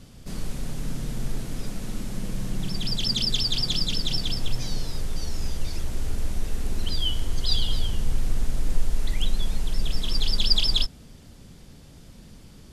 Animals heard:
Hawaii Amakihi, Palila